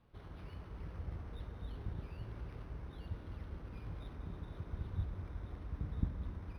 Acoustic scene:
park